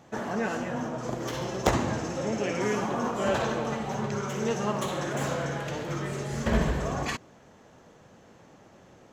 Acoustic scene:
cafe